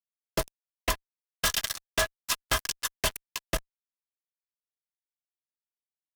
A simple recording of me walking on a small ladder.
Factory, Laddder, Metal, Walk